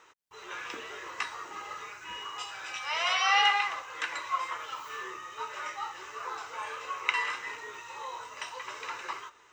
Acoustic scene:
restaurant